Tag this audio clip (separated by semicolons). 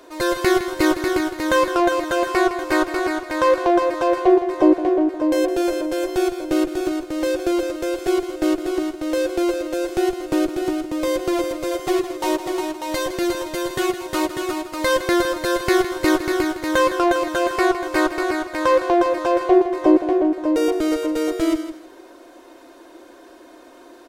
synth; acid